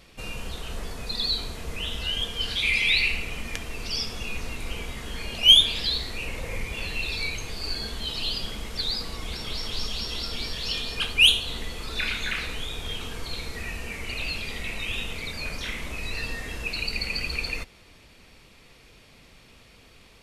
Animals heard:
Apapane, Hawaii Akepa, Hawaii Amakihi, Omao, Red-billed Leiothrix